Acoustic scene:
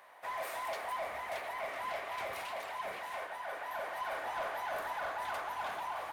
bus